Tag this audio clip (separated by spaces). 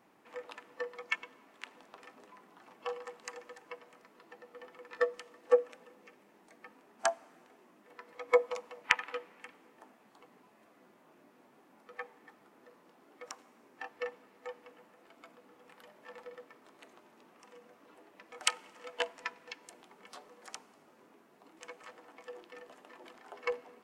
effect field-recording fx processed raindrops wet